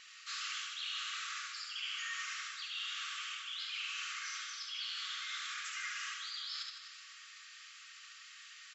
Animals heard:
Black-capped Chickadee, Red-eyed Vireo, White-breasted Nuthatch